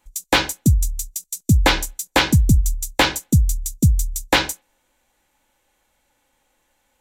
beat7 90BPM
stabs, dance, radio, jingle, move, interlude, instrumental, trailer, pbm, drop, part, club, background, beat, sample, music, pattern, chord, loop, mix, dancing, broadcast, disco, stereo, sound, intro, podcast, rap, hip-hop